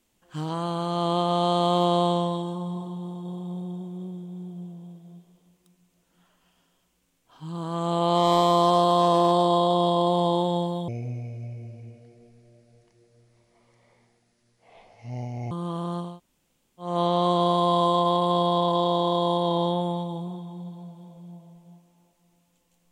Vocal sample human voice